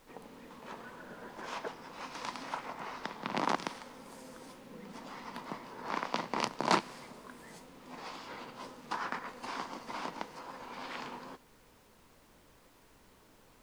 sound made excavating with a stick on the sand of a dune, along with noise of plants being uprooted / sonido producido al escarbar con un palo en la arena de una duna, y ruido de plantas al ser arrancadas
earth, excavation, field-recording, nature, sand